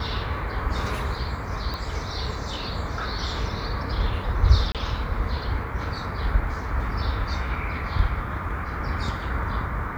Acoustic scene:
park